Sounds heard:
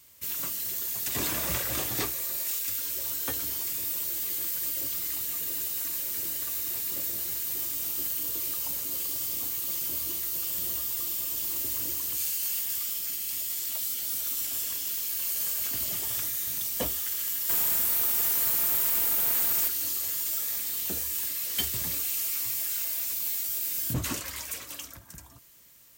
cutlery dishes, running water